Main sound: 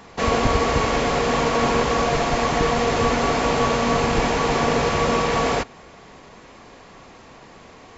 fan